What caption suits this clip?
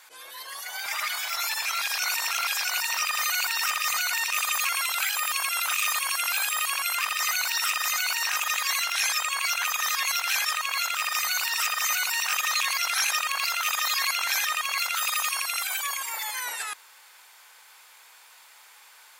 Another rewind I made in Audacity